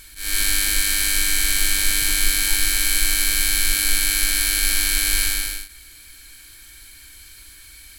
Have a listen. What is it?
Buzzing, Electric Lamp, A
Audio of an electric lamp bulb buzzing away. The recorder was held approximately 5cm away from the bulb. I have applied some EQ on the low end as I had to amplify this quite substantially for it to be audible.
An example of how you might credit is by putting this in the description/credits:
The sound was recorded using a "H6 (XY) Zoom recorder" on 11th January 2018.
bulb, buzz, buzzing, electric